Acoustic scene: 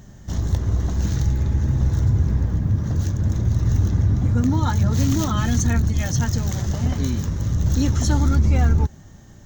car